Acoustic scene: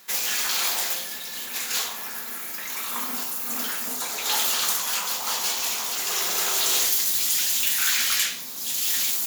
restroom